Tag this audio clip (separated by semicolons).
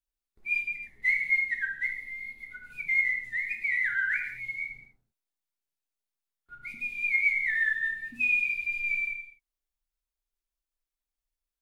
Water; Animals; Field-Recording